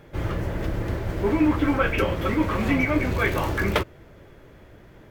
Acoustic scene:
bus